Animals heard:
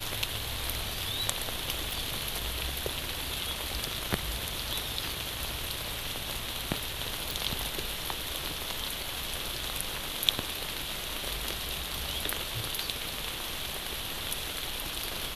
Hawaii Amakihi